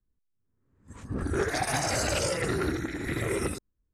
A zombie demonic sound. Support me by checking out my podcast: